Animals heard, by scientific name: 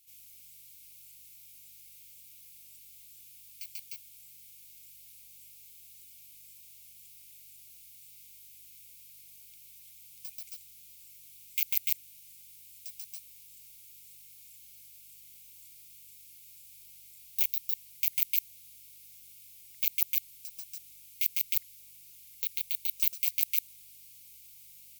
Poecilimon zimmeri